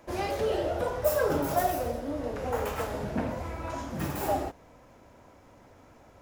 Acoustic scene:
restaurant